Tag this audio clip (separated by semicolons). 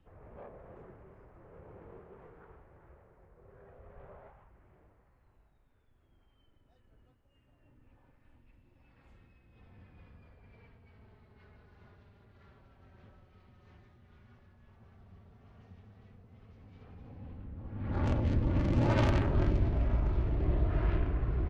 field; recording